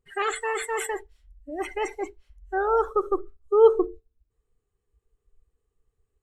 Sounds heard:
laughter, human voice